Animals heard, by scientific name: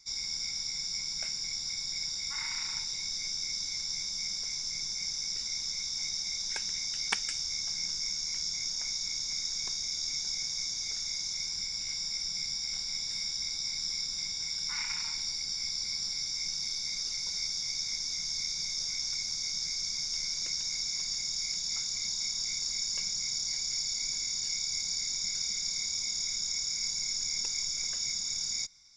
Boana albopunctata